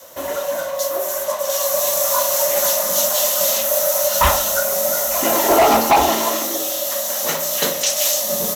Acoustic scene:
restroom